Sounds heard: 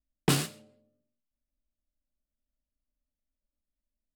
snare drum, drum, percussion, musical instrument, music